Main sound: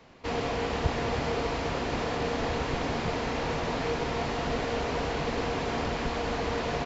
fan